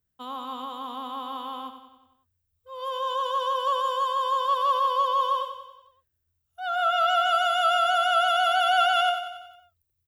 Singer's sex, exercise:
female, long tones